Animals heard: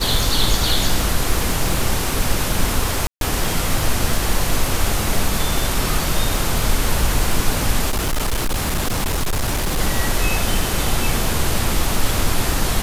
Hermit Thrush, Ovenbird